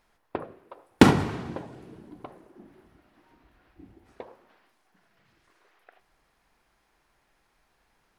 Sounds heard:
fireworks, explosion